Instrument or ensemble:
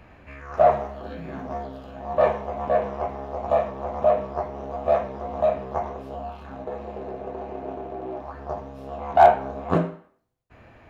didgeridoo